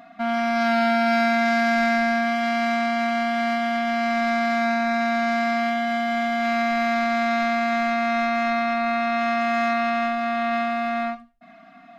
A long held Bb. Ive been using these samples for spectralist acousmatic stuff.